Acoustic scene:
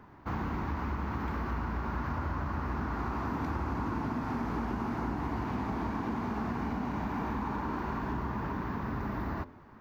street